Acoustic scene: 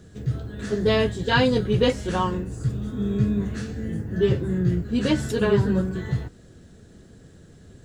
cafe